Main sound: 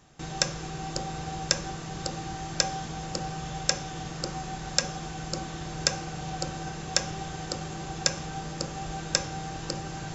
valve